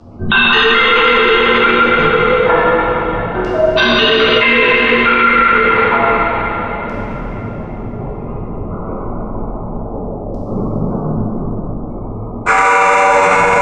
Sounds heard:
bell ringing, phone ringing